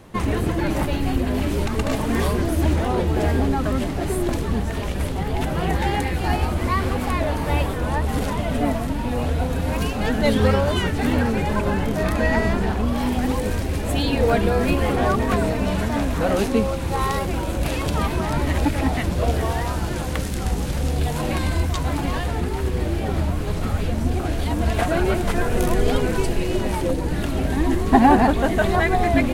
gratiferia 01 - quinta normal
Gratiferia en la Quinta Normal, Santiago de Chile. Feria libre, sin dinero ni trueque de por medio. 23 de julio 2011.
chile, gratiferia, market, normal, quinta, santiago, trade